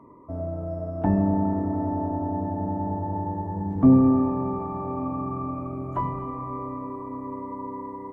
Emotional Original Soundtrack - ROAD
I made this in Fl Studio using piano and strings plugin with an atmospheric feel. Hope you like it :)
ambiance, ambience, ambient, atmosphere, atmospheric, background, beautiful, chill, cinematic, dark, depressing, drama, dramatic, drone, emotional, movie, original, piano, relaxing, sad, soundtrack, strings